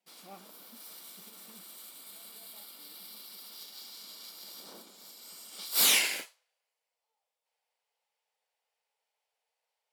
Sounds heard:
fireworks, explosion